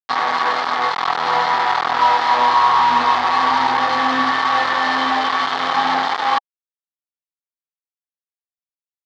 Last Resort Horror Ambiance
Chior and some effects.
ambiance, chior, creepy, dark, haunting, horror, knife, last, resort